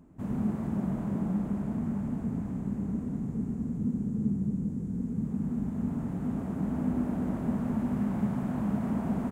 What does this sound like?
Eerie Ambience
Eerie background soundtrack
background, deep